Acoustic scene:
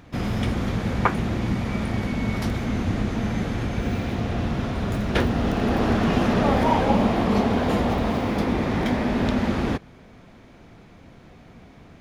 subway